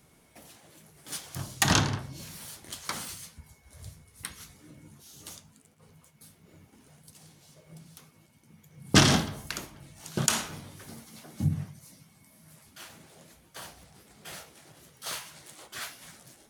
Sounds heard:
door open close, footsteps